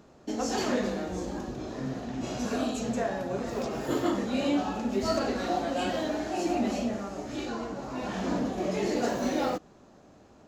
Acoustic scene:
crowded indoor